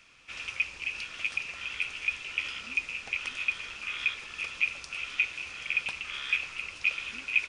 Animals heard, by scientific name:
Leptodactylus latrans, Scinax perereca, Sphaenorhynchus surdus